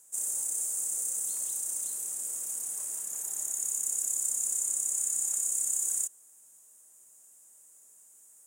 Grasshoppers, and various insects. Summer, meadow, sun
meadow, grasshoppers, insects, sun, summer